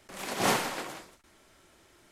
Aggressive Clatter 01
Aggressive debris being tossed and clattering (1).
junk, idiom, crash, impact, rattle, garbage, shuffling, debris, clatter